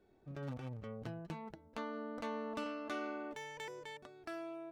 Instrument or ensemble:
acoustic guitar